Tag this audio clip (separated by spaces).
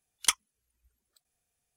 mouth click clack plop pop small tongue